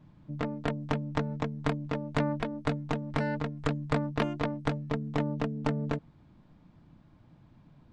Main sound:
guitar